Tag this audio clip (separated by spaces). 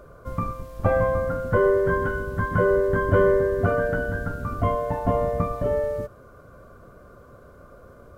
Dm improvisation jazzy piano recording solo